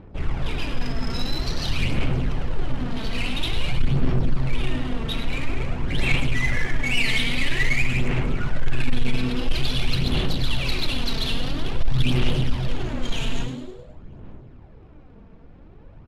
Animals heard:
Black-and-white Warbler, Black-throated Green Warbler, Ovenbird, Red-eyed Vireo, Rose-breasted Grosbeak, Wood Thrush